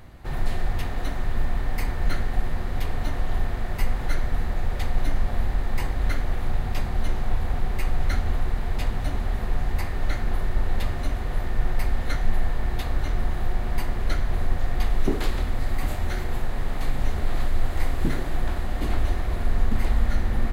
Mansion House - Guildhall Clock Museum
station, field-recording, london-underground, tube, metro, city, train